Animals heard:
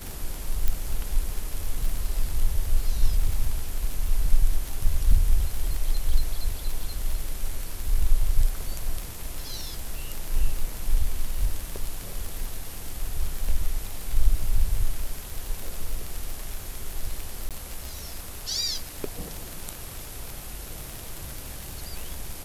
Hawaii Amakihi